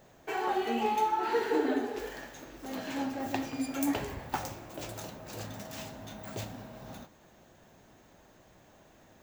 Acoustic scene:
elevator